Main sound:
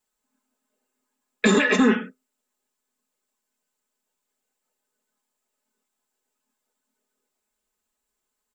throat clearing